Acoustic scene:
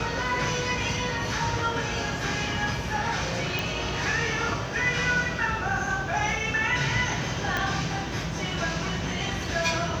crowded indoor